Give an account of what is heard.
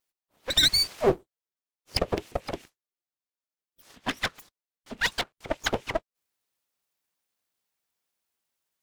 Wiping Window
glass, squeeky, window, windshield, wiping, wiping-window